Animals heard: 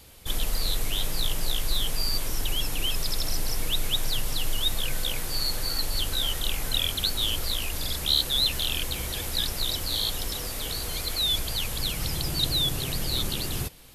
Eurasian Skylark